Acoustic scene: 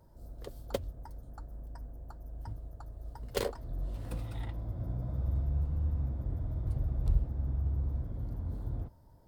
car